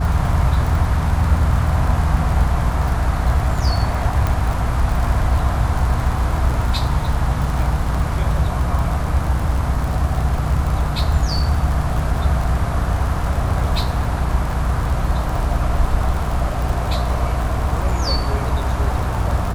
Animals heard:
Red-winged Blackbird